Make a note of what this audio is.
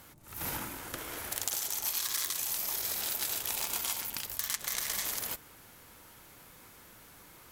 coffeeBeans coffeeMachine
Pour coffee beans into container of coffee machine.
XY-Stereo.
coffee-machine, coffee, coffee-beans, office